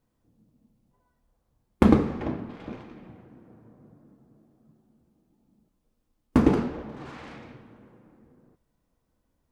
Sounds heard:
fireworks, explosion